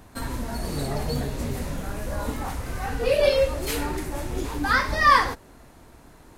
Atmo - Zoo - Besucher - Eberswalde - 201107
Atmosphere of visitors of a zoo. In the end you can hear a electric car passing.
atmosphere, visitor, zoo